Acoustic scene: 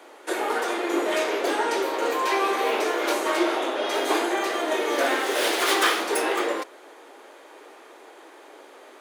cafe